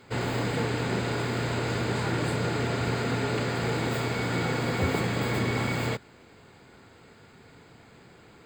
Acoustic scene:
subway